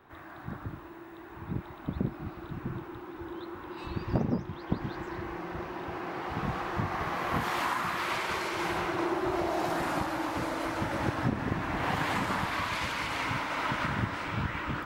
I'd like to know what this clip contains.
Country Lane Passing Traffic with mild wind
Foley audio of passing cars on a country lane. Cars passed behind the direction the camera was facing.
There's a mild stabilisation noise you may hear which could detriment your audio if not removed. Other than this, the sound is eloquent enough. OIn camera mic has been used from a Canon 7d with no wind filter. Recorded in Burnley, Lancashire
burnley, bus, car, cars, country, fast, field-recording, lancashire, lane, left, mic, noise, on-camera, passing, right, road, sound, speeding, stabiliser, street, surround, traffic, truck, Wind